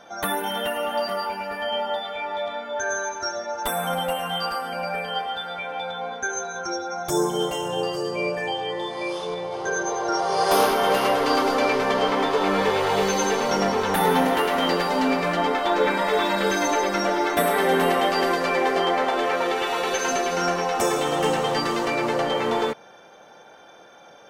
Just like surfing stars in a dream
ambience, ambient, atmos, atmosphere, background, EDM, Magic